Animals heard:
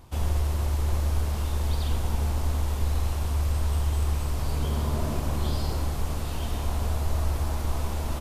Red-eyed Vireo